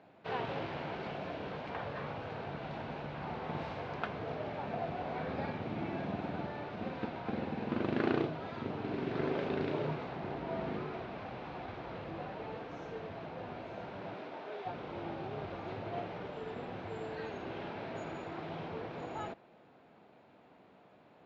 The ambiance recorded outside Starbucks coffee. The place is next to the street so you can hear cars and motorcycles passing by.
Recorded with a cheap omni-directional condenser microphone.
cafe, car, cars, coffee, starbucks, street